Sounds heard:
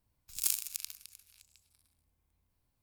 crackle, fire